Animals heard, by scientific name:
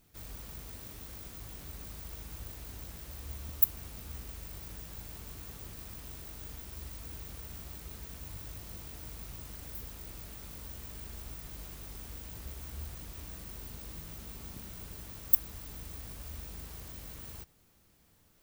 Poecilimon ornatus